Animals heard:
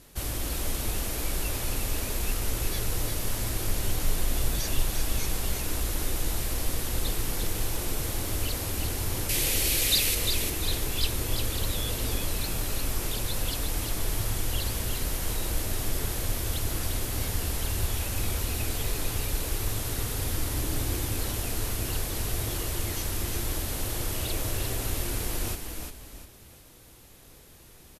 Chinese Hwamei, Hawaii Amakihi, House Finch